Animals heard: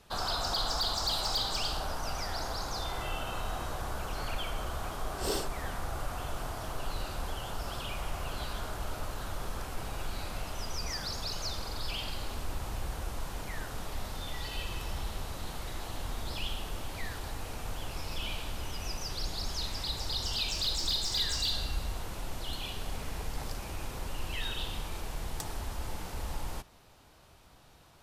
Chestnut-sided Warbler, Ovenbird, Pine Warbler, Red-eyed Vireo, Veery, Wood Thrush